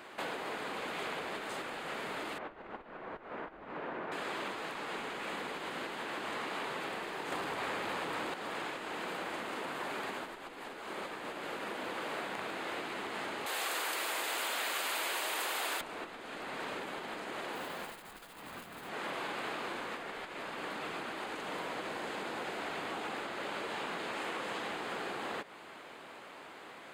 Summer Beach Storm
Ambient sound of waves on a beach during storm. August 2021. Recorded on Zoom Hn4 Pro with Rode Videomic microphone. Some wind noise despite dead cat.
Bournemouth, cliff, sea, storm, United-Kingdom, waves, wind